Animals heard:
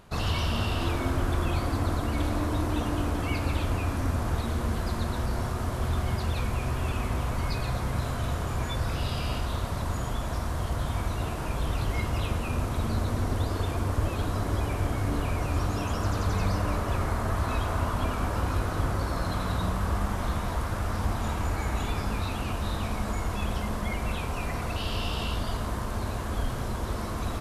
American Robin, Red-winged Blackbird